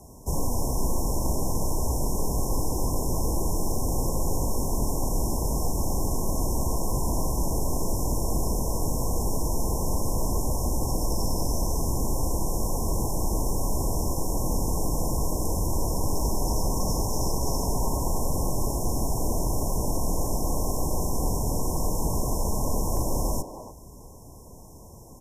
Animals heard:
Black-throated Blue Warbler, Ovenbird, Red-eyed Vireo